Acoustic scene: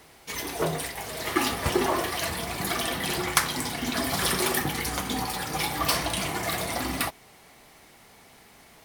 restroom